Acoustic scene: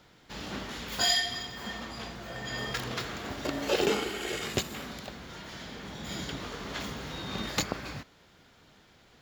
restaurant